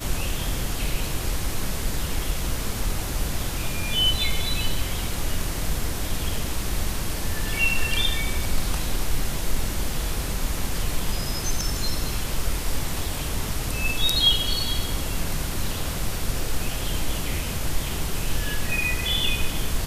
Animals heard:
Hermit Thrush, Red-eyed Vireo, Scarlet Tanager